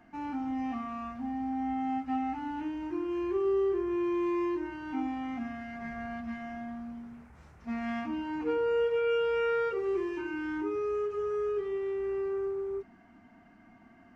Ralph Vaughn Williams' Six Studies in English Folk Song II practice performance session